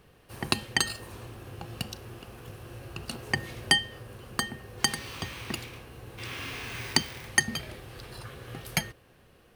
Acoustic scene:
restaurant